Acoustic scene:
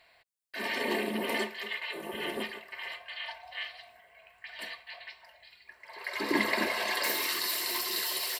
restroom